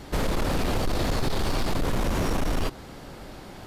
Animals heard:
Black-throated Green Warbler, Ovenbird